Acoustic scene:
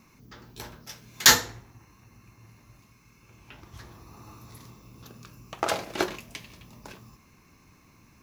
kitchen